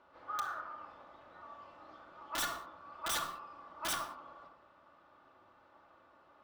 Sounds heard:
crow, bird, wild animals, animal